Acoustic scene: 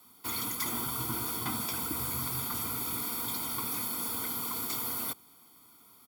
kitchen